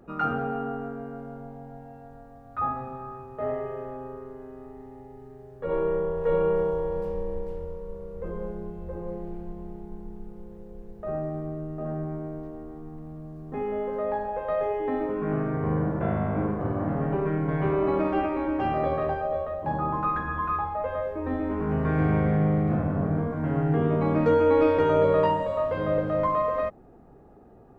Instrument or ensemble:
solo piano